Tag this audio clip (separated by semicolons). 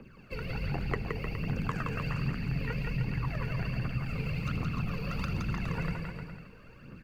background; Halloween; scary